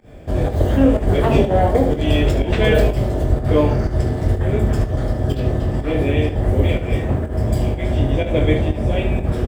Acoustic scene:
crowded indoor